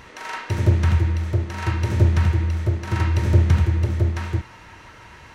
Dẫn Đi Chơi Phần 1
Background music for short animción 'Bay Đến Rạp Phim' version 2022.03.21. Create use Garageband with World Music and Remix Jam Pak.
Bay Đến Rạp Phim - 2022.03.21:
action, cartoon, movie, music